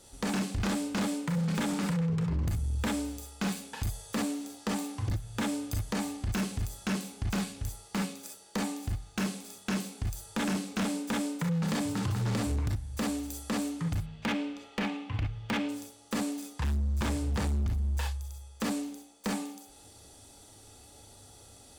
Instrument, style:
drum kit, rock